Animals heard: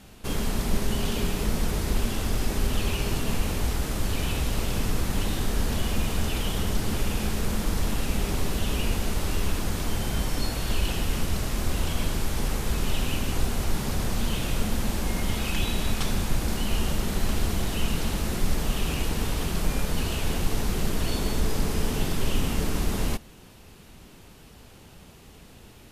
Hermit Thrush, Red-eyed Vireo